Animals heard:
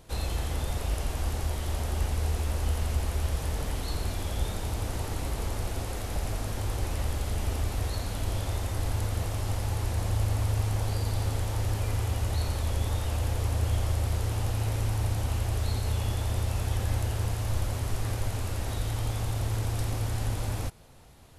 Eastern Wood-Pewee